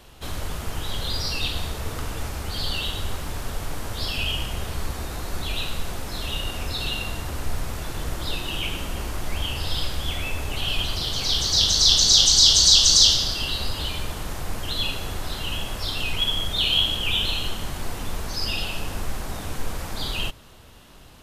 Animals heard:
Eastern Wood pewee, Ovenbird, Red-eyed Vireo, Scarlet Tanager